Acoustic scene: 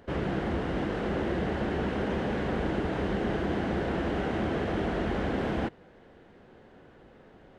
subway